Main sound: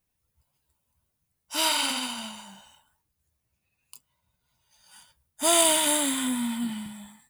sigh